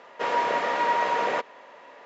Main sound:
fan